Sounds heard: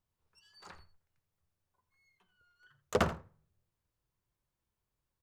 squeak